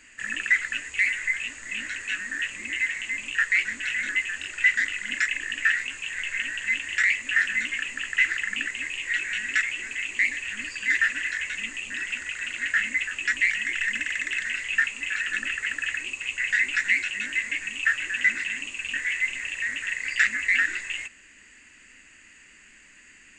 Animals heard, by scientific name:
Boana bischoffi, Dendropsophus minutus, Leptodactylus latrans, Sphaenorhynchus surdus